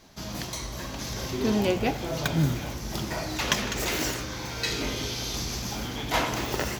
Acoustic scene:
restaurant